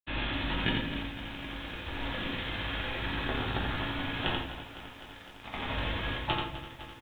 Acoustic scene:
kitchen